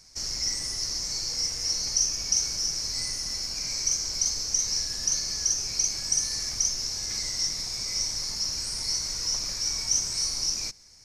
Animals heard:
Hauxwell's Thrush, Long-billed Woodcreeper, Plain-winged Antshrike, Thrush-like Wren